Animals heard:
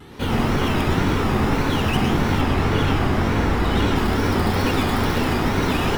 Chestnut-sided Warbler, Chipping Sparrow, Red-eyed Vireo